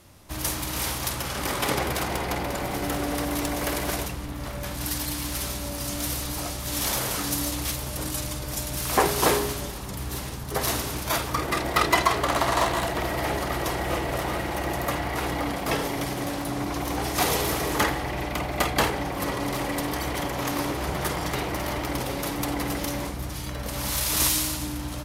An excavator is sorting demolition waste on a demolition plant in the suburbs of Paris, France. It's mainly separating steel elements from concrete.
93, crane, demolition, destruction, excavatordemolition-waste, France, Pantin, Paris, Seine-Saint-Denis